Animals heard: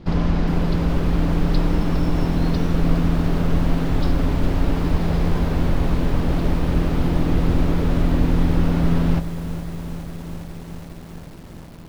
Black-throated Green Warbler, Dark-eyed Junco, Red Squirrel